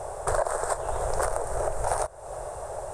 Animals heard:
Red-eyed Vireo